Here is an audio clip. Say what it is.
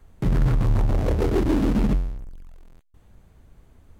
Game (of life) Over!
tone, sinister, death, ambient, rumble, game, retro, effect, atmosphere, weird, drone, terror, died, low, gaming, videogame, creepy, noise, deep, bass, 8bit, sub, ambiance, distortion, scary, spooky, dark, die, horror, distort